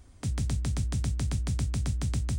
A simple Trancy Drumroll, use with the other in my "Misc Beat Pack" in order from one to eleven to create a speeding up drumroll for intros.